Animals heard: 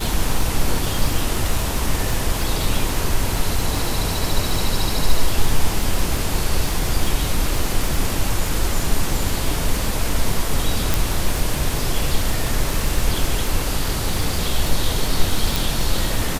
Blackburnian Warbler, Ovenbird, Pine Warbler, Red-eyed Vireo